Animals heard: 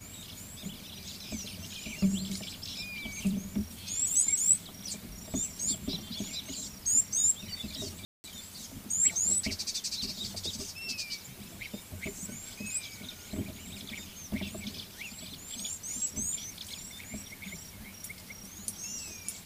African Gray Hornbill, Lesser Masked-Weaver, Red-cheeked Cordonbleu